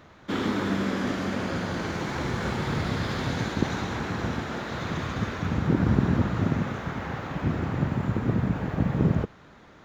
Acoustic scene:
street